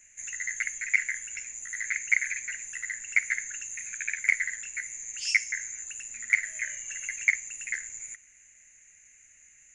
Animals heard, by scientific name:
Dendropsophus minutus, Leptodactylus podicipinus, Physalaemus albonotatus, Pithecopus azureus